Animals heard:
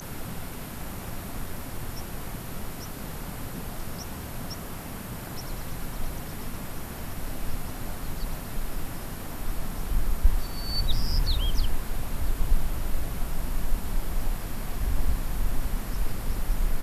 White-crowned Sparrow